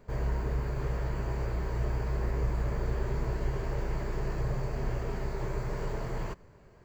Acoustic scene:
elevator